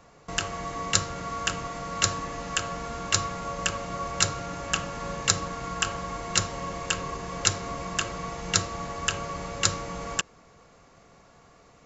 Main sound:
valve